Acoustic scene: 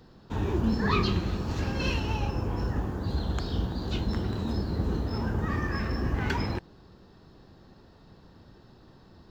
residential area